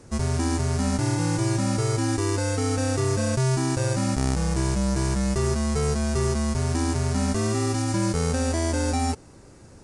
Test Loop 02
short test loop
Thank you for the effort.